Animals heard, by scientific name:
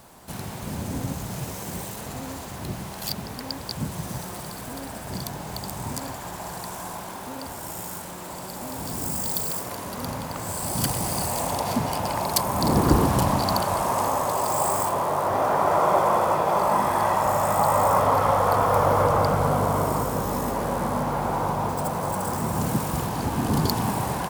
Chorthippus yersini